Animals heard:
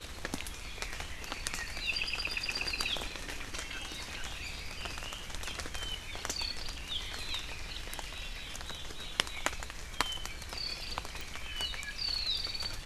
Apapane